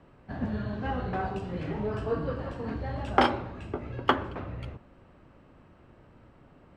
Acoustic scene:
restaurant